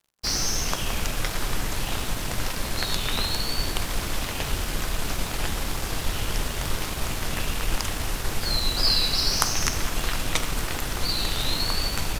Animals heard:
Black-throated Blue Warbler, Eastern Wood pewee, Red-eyed Vireo